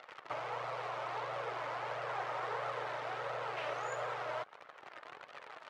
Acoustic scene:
elevator